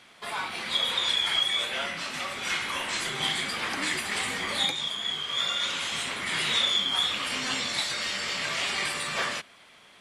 china pot bar 011110
01.11.2010: about17.30. in China Pot (China Kubek) Bar on Polwiejska street in the center of Poznan. I've pigged out.